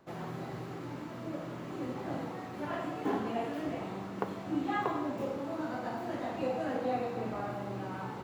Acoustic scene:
crowded indoor